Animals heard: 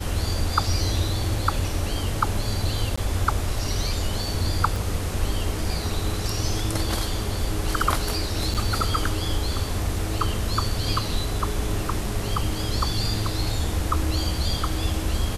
American Goldfinch